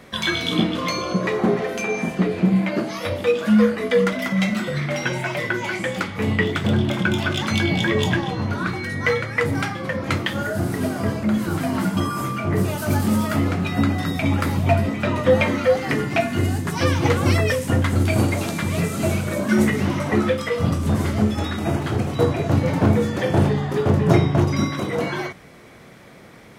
Chaos Music at MiM
This is a field recording from inside the "Experience Gallery" of the Musical Instrument Museum (Phoenix, Arizona). The Experience Gallery is full of gongs, bells, drums, gamelan instruments, stringed instruments, marimbas, xylophones, and even a theremin. A schoolgroup of children were let loose at the time of this recording.
Recorded in stereo with a Sony PCM-D50 (onboard mics, wide pattern) while in motion.
marimbas, gamelan, chaos, bells, musical-instruments, gongs, children, bedlam, noise, guitars, random, kids, strings, museum